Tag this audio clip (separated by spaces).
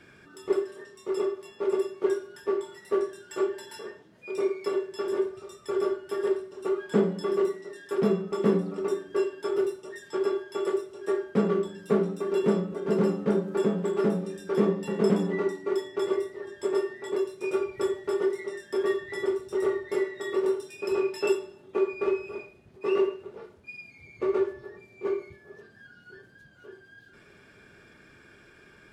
zoom sanja japan flute drum asakusa percussion matsuri field-recording tokyo street traditional japanese music h4 festival